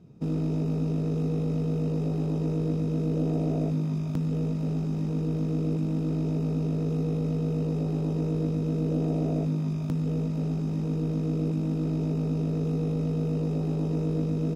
A machine sound created using a hairdryer, originally used as a moon buggy sound effect.